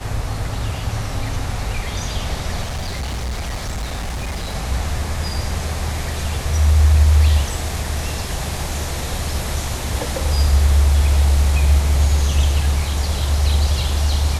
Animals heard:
Gray Catbird, Ovenbird, Red-eyed Vireo